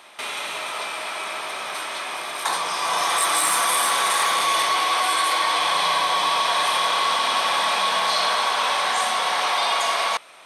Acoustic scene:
subway